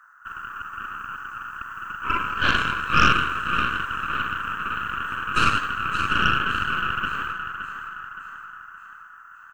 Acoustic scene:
elevator